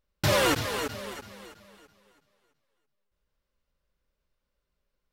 Electric Shot, Or Death Sound Effect
Electric Shot! Or Death Sound Effect!
This sound can for example be used in games - you name it!
If you enjoyed the sound, please STAR, COMMENT, SPREAD THE WORD!🗣 It really helps!
shot, sfx, platformer, electric, gun, attack, cartoon, game, death, electronic, weapon, shoot